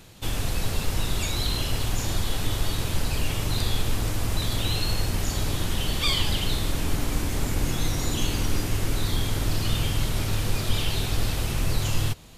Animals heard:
Black-capped Chickadee, Brown Creeper, Eastern Wood pewee, Gray Catbird, Ovenbird, Red-eyed Vireo, Unknown